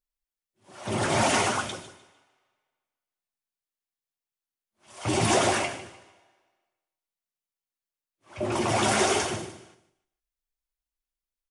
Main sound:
washing machine